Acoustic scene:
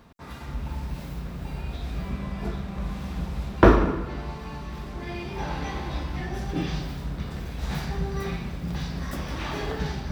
restaurant